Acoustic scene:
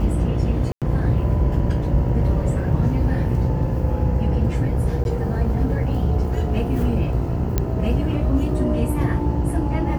subway